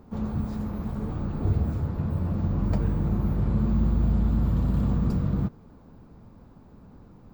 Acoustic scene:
bus